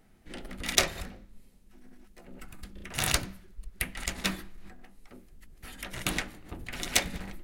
locking door
Locking of a door in my own house. It's an wooden door with a an old key. Recorded with zoom.
key, lock